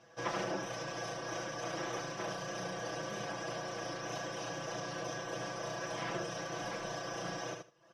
furnace propane pump humming rattle
furnace, hum, humming, propane, pump, rattle